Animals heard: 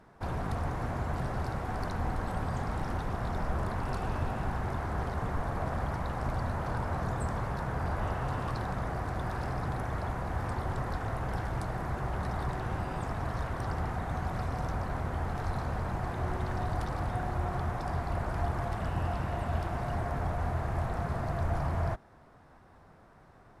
Tufted Titmouse